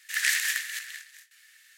tree shake
bush, foley, foliage, leaf, leaves, rustle, shake, wind